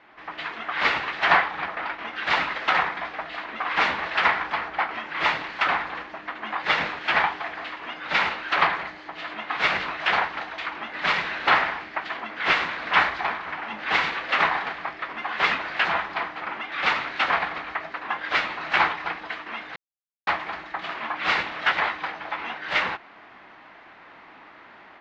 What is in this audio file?
Working a Loom
This is the sound of a young woman working on a loom at the back of a small textiles shop in Bath, England. Struck by the sound pouring out of the open door on a sunny day as I walked by, I decided to ask if she'd mind if I recorded her at work.
LOOM, MACHINERY, TEXTILES, WEAVING